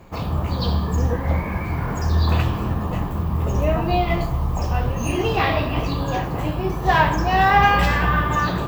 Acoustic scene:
residential area